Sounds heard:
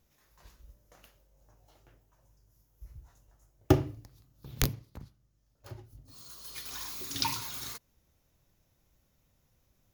cutlery dishes, footsteps, running water